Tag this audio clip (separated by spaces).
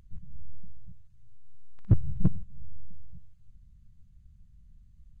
heart heart-beat heartbeat human panic stethoscope